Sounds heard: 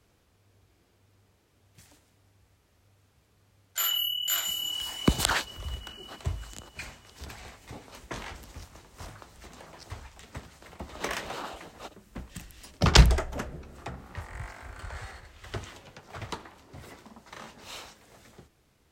bell ringing, door open close, footsteps